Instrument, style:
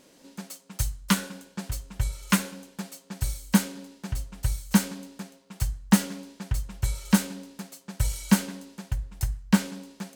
drum kit, funk